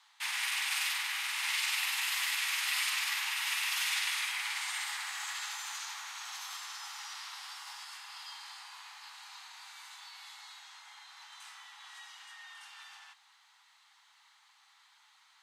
dash turboprop plane turning off motor
Dash 8 Turboprob stops its engines after landing at Innsbruck Airport in July 2019. Recorded with Sony PCM D100.
aircraft, airport, d100, dash, motor, plane, stop-engines